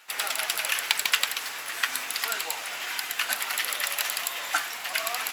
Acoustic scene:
crowded indoor